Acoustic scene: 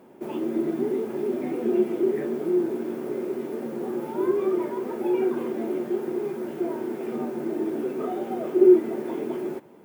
park